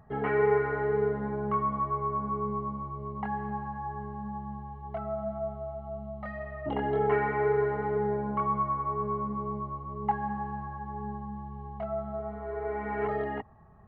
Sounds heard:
piano, keyboard (musical), musical instrument, music